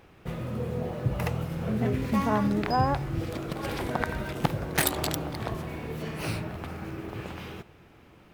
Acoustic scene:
crowded indoor